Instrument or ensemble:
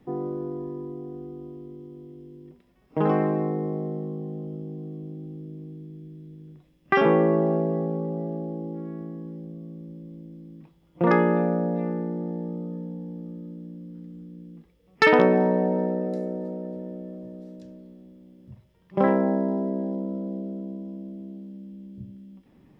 electric guitar